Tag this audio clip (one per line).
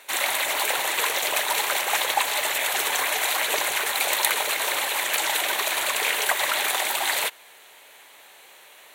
forest
brook
flowing
water
creek